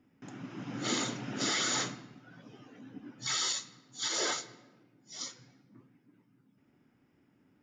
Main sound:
sniff